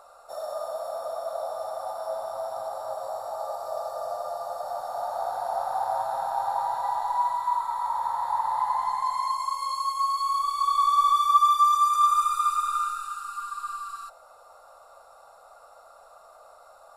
Futuristic Space Sound
A futuristic terror space sound
Sound, Space, Future, Terror